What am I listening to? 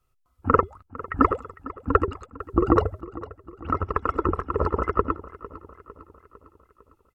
bubbles with drinking straw in glass of water
Sound of bubbles made with a drinking straw in a glass of water.
Recorded with the Fostex FR2-LE and the JrF D-Series Hydrophone.